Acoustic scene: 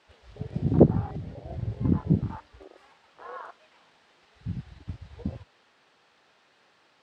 park